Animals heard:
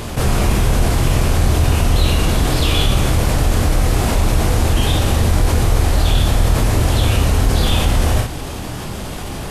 Red-eyed Vireo